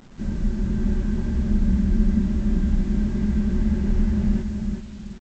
central heating boiler from the 5th floor
Central heating boiler switching on and working for about 4 mins,recorded from the 5th floor of my appartment with sennheiser mkh-416, shure fp 33 mixer into a mz-r410 mini disc.
Very low frequency recorded in high levels,two maybe three different mic placements,enjoy...
energy, 416, minidisc, high, lowfrequency, 33, mkh, fp, boiler